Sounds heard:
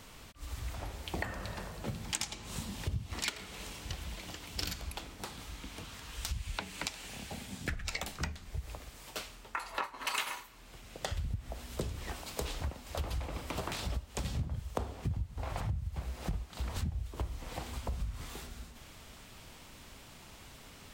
door open close, footsteps, keychain